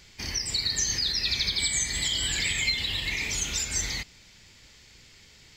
20200603-041812-Bird Song Garden - Early Morning In Suburbs
Birdsong recorded very early in the morning, in the suburbs of a Danish town. Recording made in the month of May.
Scandinavia, ambience, suburbs, animals, ambient, Denmark, field-recording, outdoor, bird, birds, spring, early, morning, nature, birdsong